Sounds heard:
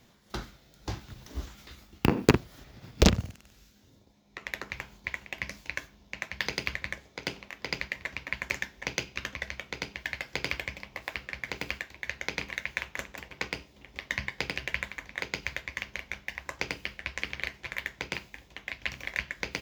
footsteps, keyboard typing